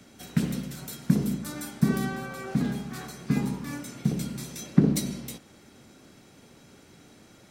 20160302 16.ushuaia.street
Street musicians play (trumpet, percussion) in Ushuaia (Tierra del Fuego, Argentina). Soundman OKM capsules into FEL Microphone Amplifier BMA2, PCM-M10 recorder.
ambiance, Argentina, drum, field-recording, music, percussion, street, Ushuaia